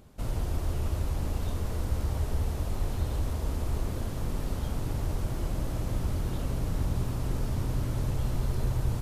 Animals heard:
Black-throated Green Warbler, Red-eyed Vireo